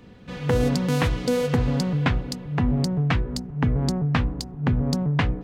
electronic-base-loop-and-powerfull-lead.
Synths: Ableton live,Silenth1,Synth1,Reason.